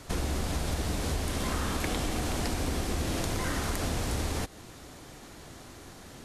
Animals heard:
Red-bellied Woodpecker